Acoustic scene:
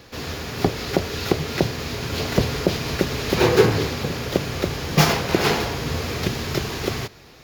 kitchen